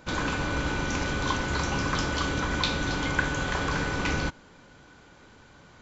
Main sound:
pump